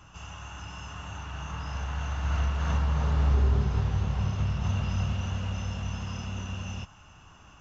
I got into a small crawl space under a concrete road, which seemed to be an old sewage tunnel, and recorded the sound of a car driving overtop of me. It's a gentle rise and fall of a car engine. You can hear me let out my breath as the car drives away.